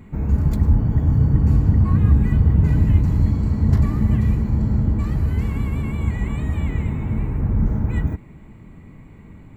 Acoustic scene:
car